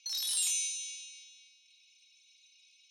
SE refresh
twinkle, refresh